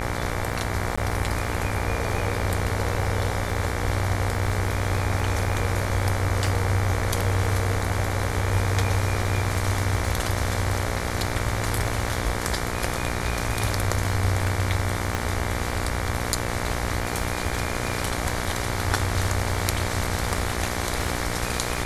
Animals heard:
Tufted Titmouse